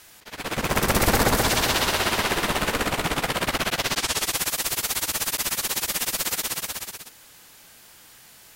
Helicopter passing by
Noisy rattling that sounds like a helicopter flying by.
Created using Chiptone by clicking the randomize button.
sound-design, sfx, noise, effect, fx, Chiptone, retro, video-game, soundeffect, digital, pinball, arcade, electronic